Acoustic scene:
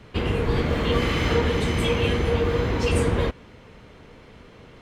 subway